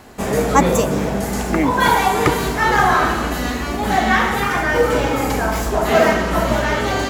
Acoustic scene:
cafe